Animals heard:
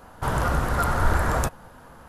Canada Goose